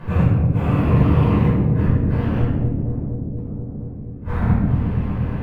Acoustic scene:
residential area